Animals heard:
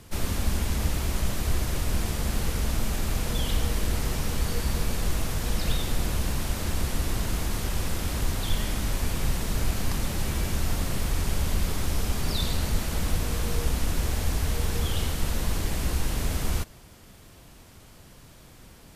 Black-throated Green Warbler, Blue-headed Vireo